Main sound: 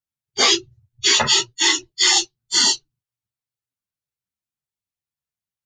sniff